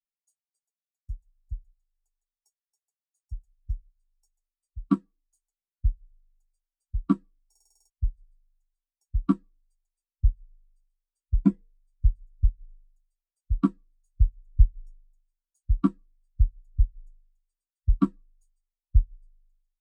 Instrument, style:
drum kit, afrocuban